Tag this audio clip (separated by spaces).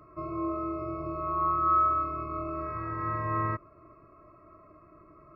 Zebra glassy metallic synthesized soundscape